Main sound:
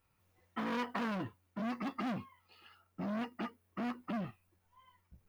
throat clearing